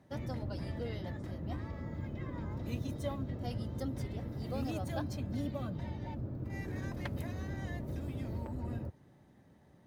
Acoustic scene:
car